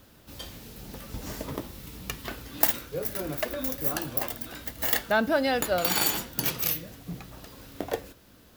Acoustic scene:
restaurant